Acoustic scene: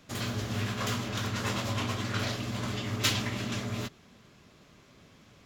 restroom